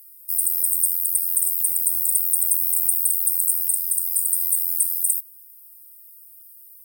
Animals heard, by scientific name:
Decticus albifrons